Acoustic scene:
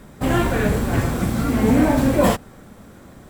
cafe